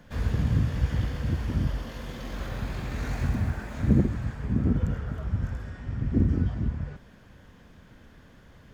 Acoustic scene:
street